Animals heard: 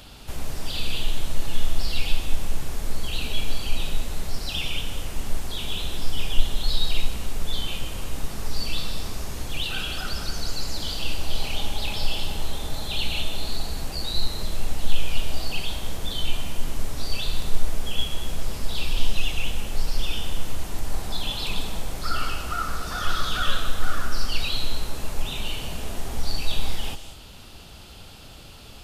American Crow, Black-throated Blue Warbler, Chimney Swift, Red-eyed Vireo